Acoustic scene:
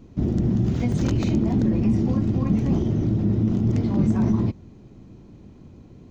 subway